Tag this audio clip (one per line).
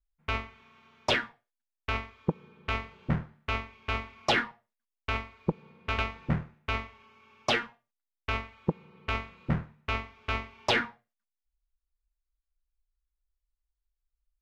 stereo
synth